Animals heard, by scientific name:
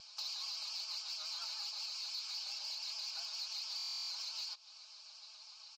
Cicada orni